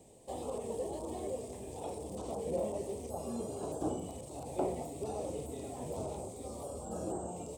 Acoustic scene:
restaurant